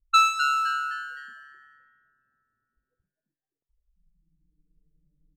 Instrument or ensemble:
harpsichord